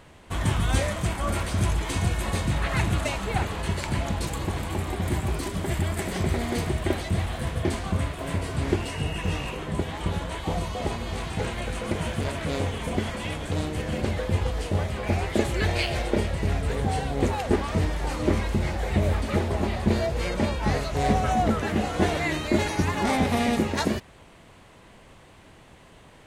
Music Second line parade - brass band - binaural stereo recording DPA4060 NAGRA SD - 2011 11 27 New Orleas
Parade is passing from right/middle to left.